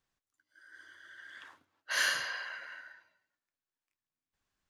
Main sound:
sigh